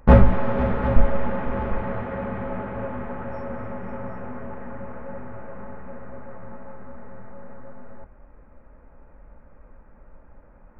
Industrial Strings Loop 004
Some industrial and metallic string-inspired sounds made with Tension from Live.
dark-ambient, industrial, metallic, strings